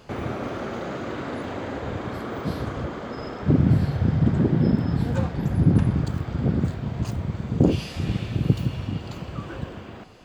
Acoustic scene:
street